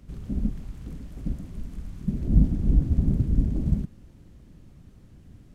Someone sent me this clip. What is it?
4-channel record of a rolling thunder. The record is slow downed to 0,7-speed. The thunder has now very deep frequencies, which can shake your house, if you have the right equipment to play the file.
The 4 channels are recorded in IRT-cross technique (Microphone distance 25cm) so it is a 360° record.
At the end of the track the rain moves to the front channels. (Fade is starting at 1:20 min and is finished at 1:41min)
My other track can be used for "intro" followed by this track.
See/hear here for the intro option:
The spatial impression is best if headphones are used.
CH1 = FL
CH2 = FR
CH3 = RL
CH4 = RR
The Download-file is a PolyWAV.
If you need to split the file (e.g.to make a stereo file), you can use the easy to use
"Wave Agent Beta"(free)
from Sound Devices for example.
low-frequency, Rain, Surround, THUNDER, Nature, HQ, IRT-cross, Zoom-F8, rolling, 4-channel-audio, 360-degree, ATMO, 4-ch, Fieldrecording, NT1-A